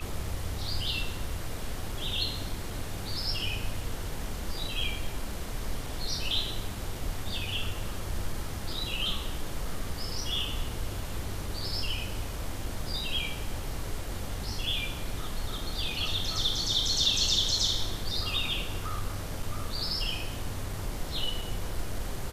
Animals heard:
American Crow, Ovenbird, Red-eyed Vireo